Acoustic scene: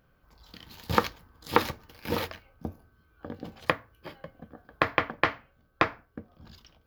kitchen